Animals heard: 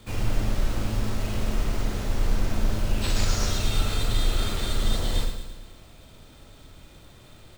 American Crow, American Robin, Black-capped Chickadee, Red-eyed Vireo